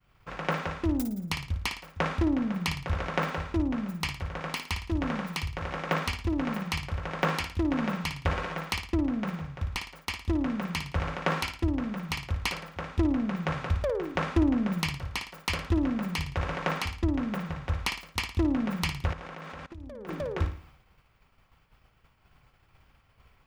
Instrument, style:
drum kit, latin